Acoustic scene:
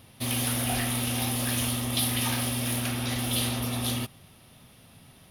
restroom